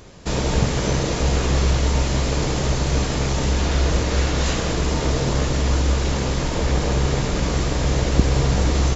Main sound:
fan